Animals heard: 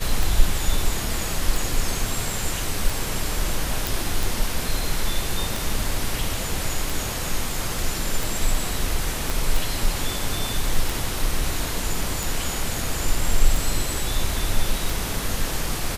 Golden-crowned Kinglet, Mountain Chickadee, Western Tanager